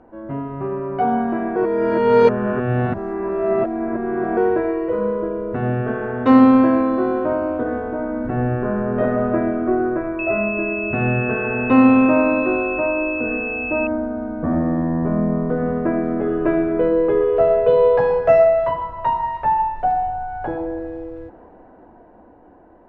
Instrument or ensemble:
solo piano